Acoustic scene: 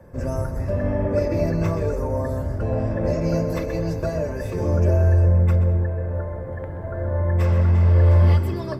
car